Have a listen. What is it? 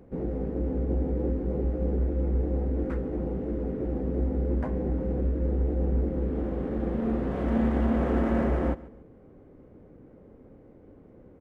A very old production.
A simple dark ambient track, slow, brooding. It can be the dark cold regions of space, or the cobweb-filled but lifeless corners in the cellar of a haunted mansion.
Mostly VST synthesizers, lots of reverb effects and EQ's to shape the sound.
space, hidden, sad, melancholy, creepy, atmosphere, background, calm, ambience, drone, pad, contemplation, dark